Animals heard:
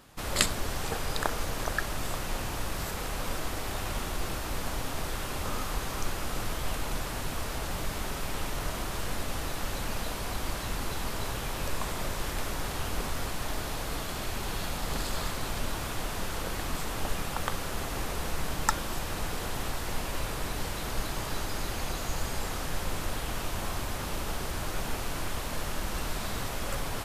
Black-capped Chickadee, Blackburnian Warbler, Ovenbird